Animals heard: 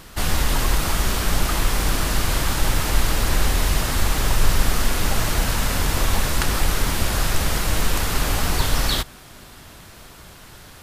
Ovenbird